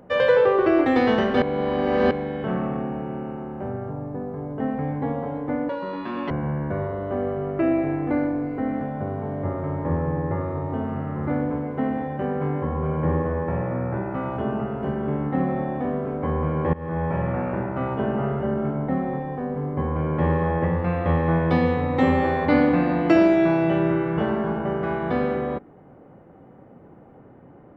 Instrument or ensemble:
solo piano